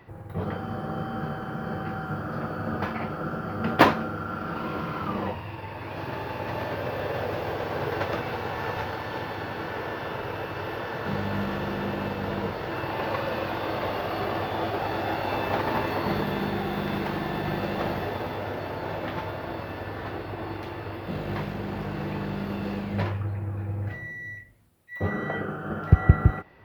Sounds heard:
coffee machine, microwave, vacuum cleaner